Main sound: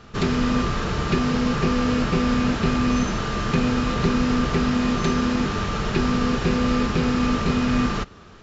slide rail